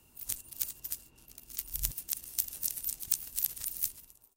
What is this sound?
Sound 2-Edited
This sound is a collection of Alex and Ani bracelets being hit. The sound has been reversed and the tempo has been sped up slightly.
MTC500-M002-s14, LogicProX, Tempochange, Reversed